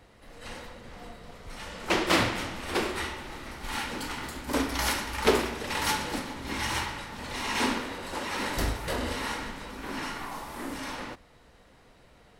Clip recorded with a Zoom H1 in a corridor under the hospital in Umeå, northern Sweden